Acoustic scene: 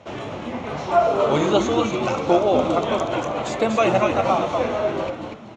restaurant